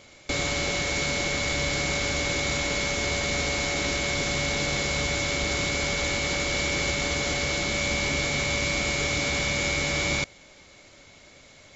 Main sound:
pump